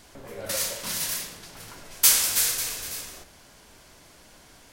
Firstly an old man puts the shopping cart in the row of carts and little later, another guy, younger than the first one, is removing another cart of another row. The supermarket is a Carrefour in Barcelona.
carrefour, metal, shopping, shoppingcart, supermarket